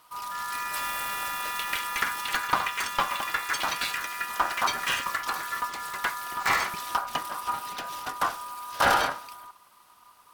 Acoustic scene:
kitchen